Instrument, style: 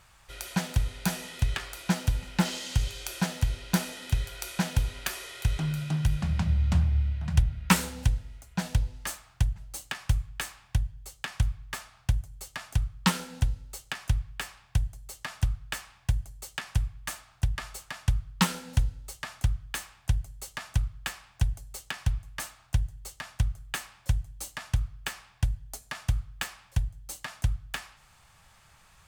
drum kit, latin